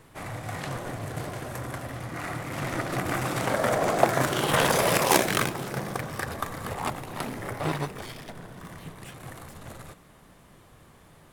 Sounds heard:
skateboard, vehicle